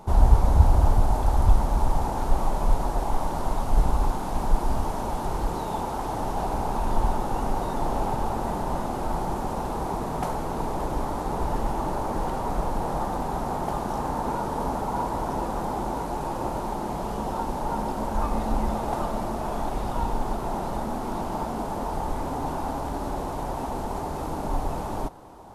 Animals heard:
Red-winged Blackbird